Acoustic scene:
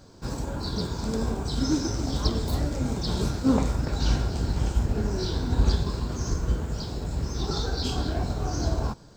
residential area